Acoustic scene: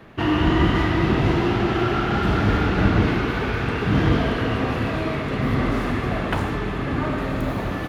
subway station